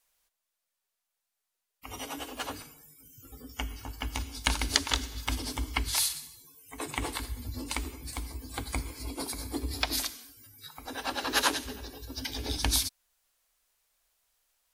Hyacinthe write print & cursive hard surface edited
write print & cursive hard surface